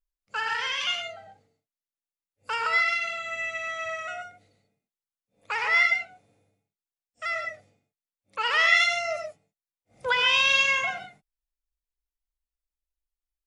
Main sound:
cat meow